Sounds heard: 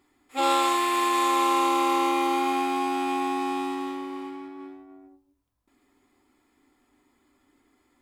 harmonica, musical instrument, music